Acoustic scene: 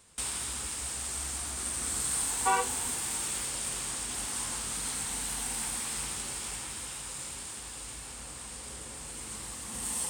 street